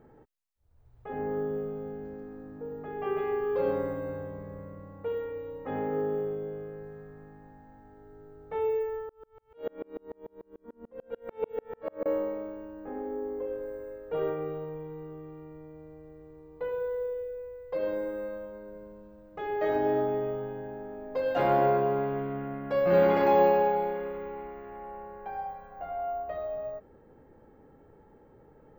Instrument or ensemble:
solo piano